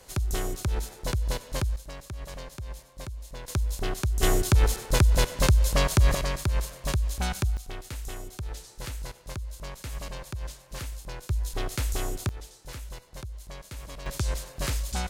House Music Loop
Has 2 full bars.